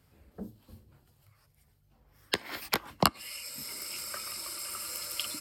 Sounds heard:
running water